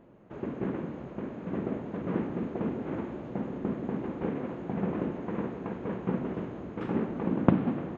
This is a stereo recording of distant fireworks on the 4th of July in Los Angeles. Some partiers' voices, and the occasional helicopter mar the otherwise nice recording.
Recorded with: Audio Technica BP 4025, Sound Devices 702t